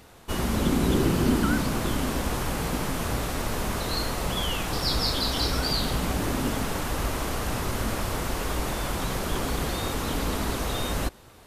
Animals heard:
Dusky Flycatcher, Fox Sparrow, Mountain Quail